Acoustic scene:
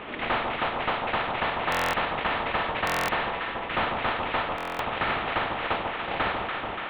kitchen